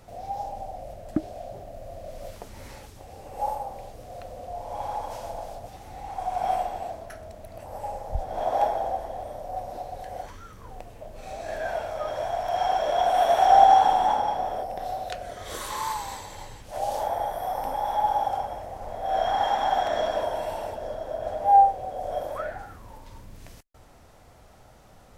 Vent polaire
Polar wind sound made with mouth blowing into hollow objects.
Polar, mouth, blowing, wind